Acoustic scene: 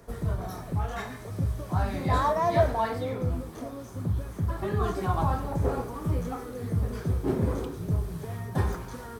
cafe